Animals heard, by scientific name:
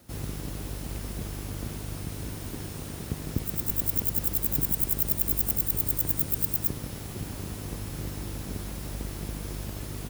Pholidoptera stankoi